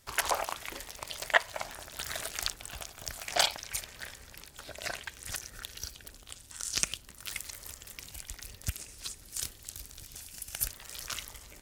Pumpkin Guts Squish